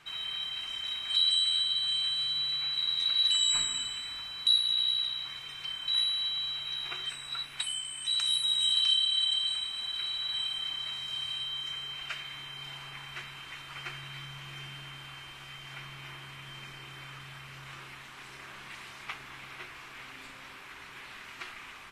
13.11.2010: about 15.00. my office at my place. tenement on Gorna Wilda street in Poznan. sound of window bells in the end audible are plane and ambulance sounds.